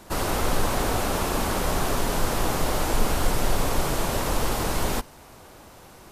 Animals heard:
Golden-crowned Kinglet